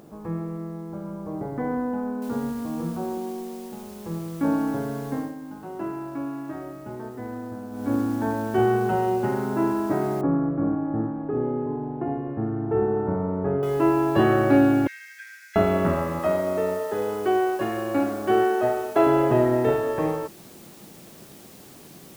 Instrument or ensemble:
solo piano